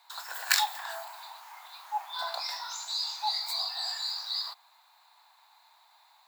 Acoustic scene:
park